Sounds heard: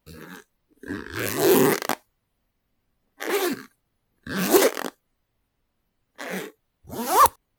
zipper (clothing), domestic sounds and home sounds